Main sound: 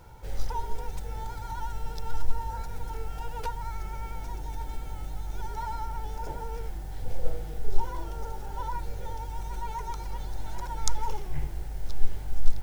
mosquito